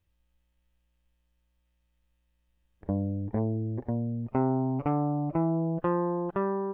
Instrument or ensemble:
electric guitar